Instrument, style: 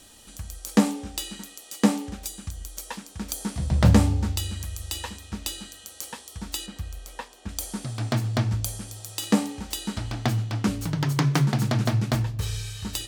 drum kit, latin